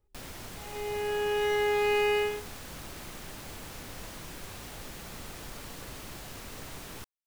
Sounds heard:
bowed string instrument, musical instrument, music